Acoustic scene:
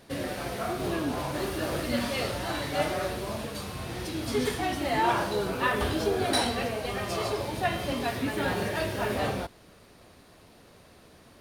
restaurant